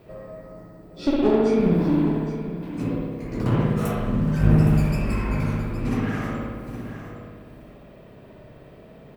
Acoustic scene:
elevator